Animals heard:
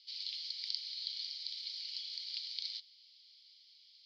Red-eyed Vireo